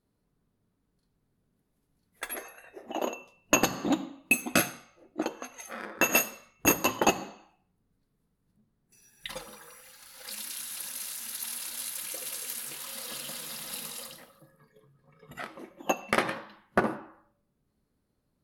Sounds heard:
cutlery dishes, running water